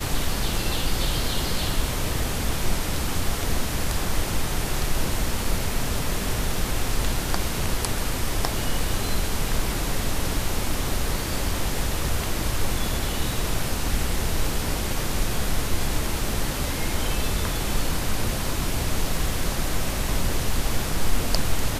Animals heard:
Hermit Thrush, Ovenbird